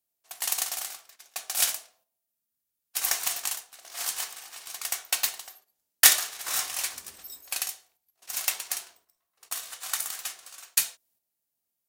different noises produced with the screws, nails, buts, etc in a (plastic) toolbox